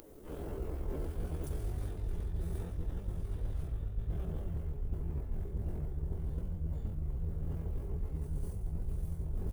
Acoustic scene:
car